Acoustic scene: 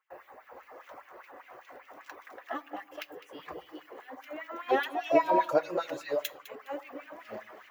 car